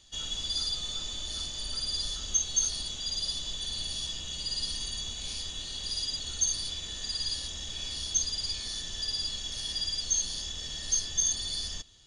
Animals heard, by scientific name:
Boana albomarginata